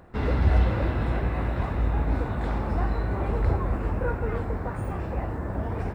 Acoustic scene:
residential area